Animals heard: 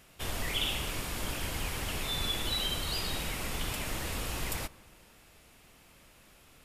American Robin, Hermit Thrush